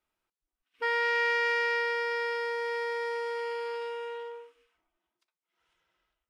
Part of the Good-sounds dataset of monophonic instrumental sounds.
instrument::sax_tenor
note::A#
octave::4
midi note::58
good-sounds-id::5024